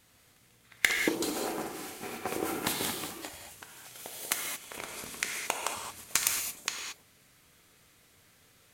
Recorded with a black Sony digital IC voice recorder.